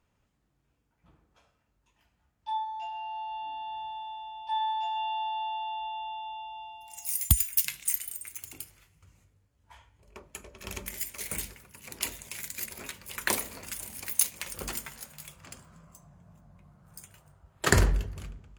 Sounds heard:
bell ringing, door open close, footsteps, keychain